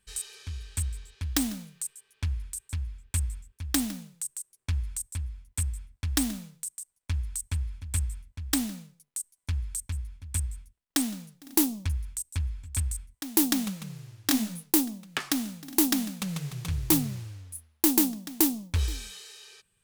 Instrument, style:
drum kit, hiphop